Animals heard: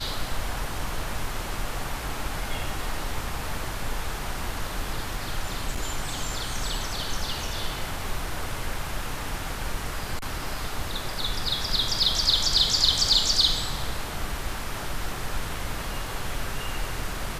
Blackburnian Warbler, Ovenbird, Wood Thrush